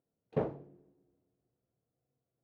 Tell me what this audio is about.
BASS DRUM 2 1-2
bass, drum, kit